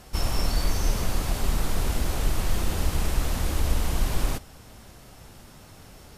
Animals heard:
Black-throated Green Warbler